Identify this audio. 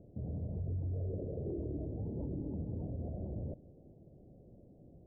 Registro de paisaje sonoro para el proyecto SIAS UAN en la ciudad de Palmira.
registro realizado como Toma No 05-ambiente 2 parque de los bomberos.
Registro realizado por Juan Carlos Floyd Llanos con un Iphone 6 entre las 11:30 am y 12:00m el dia 21 de noviembre de 2.019
2, 05-ambiente, No, Proyect, Sonoro, Palmira, Of, Soundscape, Paisaje, Sounds, SIAS, Toma